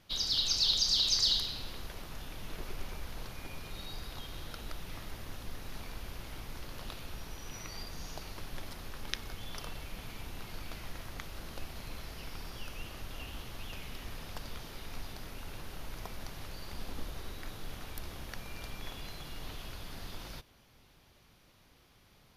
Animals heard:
Black-throated Blue Warbler, Black-throated Green Warbler, Eastern Wood pewee, Hermit Thrush, Ovenbird, Scarlet Tanager